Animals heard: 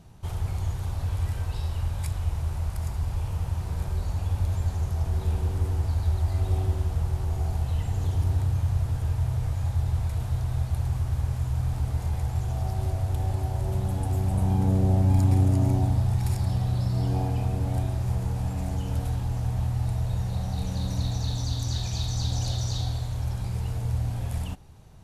Gray Catbird, Ovenbird